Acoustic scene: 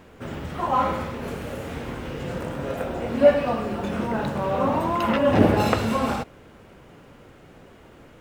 restaurant